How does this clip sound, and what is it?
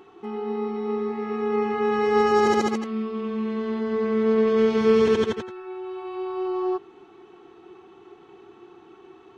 EVM grand piano sounding nice
reversed-piano, melodic